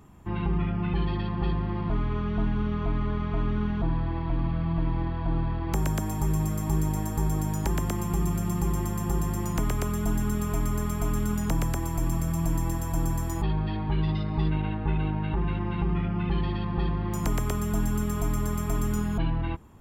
SNAKE IN DA GRASS
This is part of the Electro Experimental. Calming I think.
- recorded and developed August 2016. I hope you enjoy.